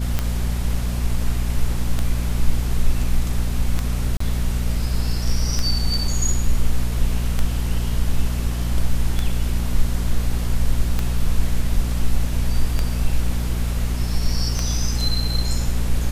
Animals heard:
Black-throated Green Warbler